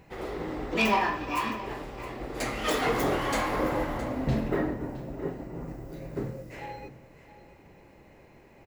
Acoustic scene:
elevator